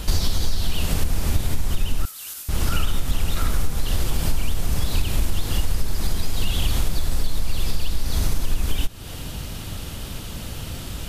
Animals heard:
American Crow, Ovenbird, Red-eyed Vireo